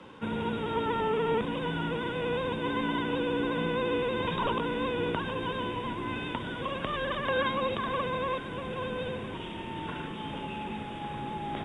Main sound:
mosquito